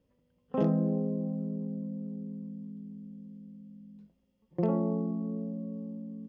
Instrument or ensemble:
electric guitar